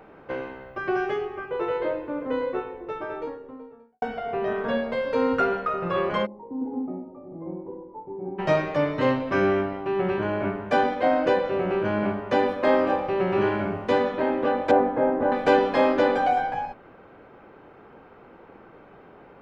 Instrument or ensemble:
solo piano